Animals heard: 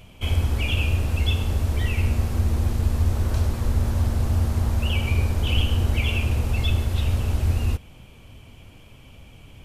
American Robin